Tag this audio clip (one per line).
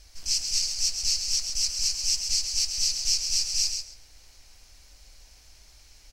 cicade
cicades
france
gard
loop
mountains
nature
summer